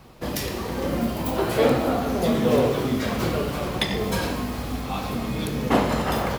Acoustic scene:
crowded indoor